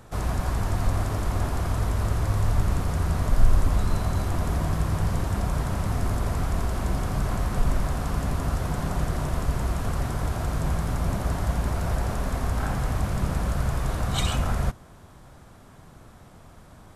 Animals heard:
Common Grackle